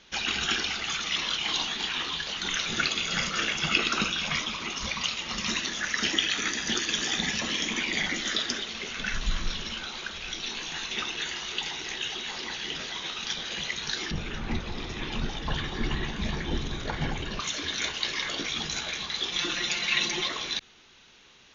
Field recordings of water source from south Spain. Galaroza, Huelva